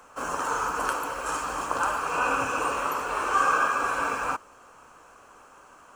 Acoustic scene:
subway station